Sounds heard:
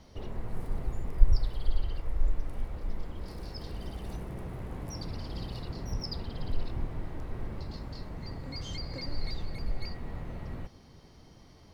bird vocalization and bird call and bird song, bird, wild animals, animal